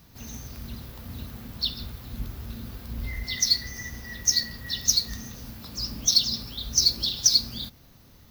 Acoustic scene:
park